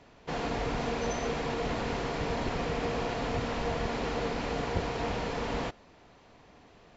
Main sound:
fan